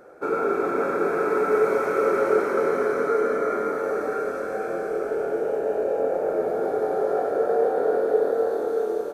Drone 2 [thunder tube]
This deep, roaring drone clip was modified from a thunder-tube instrument.
deep, thunder